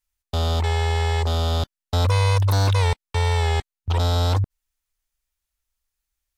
Various exclamations and electronic speech patterns, improvised using wavetable synthesis and envelope modifcations, with random pitch shifts and vowel/consonant/exclamatory sounds coming through the droid speak.